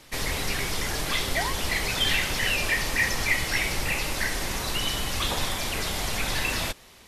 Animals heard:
Yellow-whiskered Greenbul